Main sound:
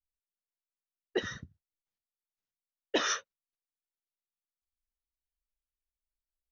cough